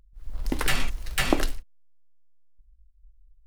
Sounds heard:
walk and footsteps